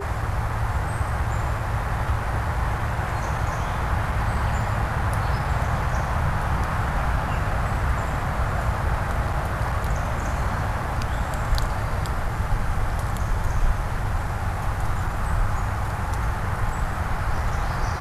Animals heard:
Black-capped Chickadee, Common Yellowthroat, Eastern Towhee